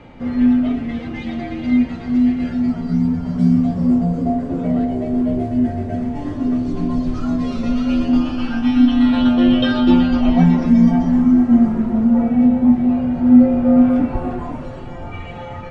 This is a part of a set of 17 recordings that document SoundWalk 2007, an Audio Art Installation in Long Beach, California. Part of the beauty of the SoundWalk was how the sounds from the pieces merged with the sounds of the city: chatter, traffic, etc. This section of the recording features pieces by: Phillip Curtis; Charles Erwin
california, sound-art, long-beach, soundwalk-2007, sound-installation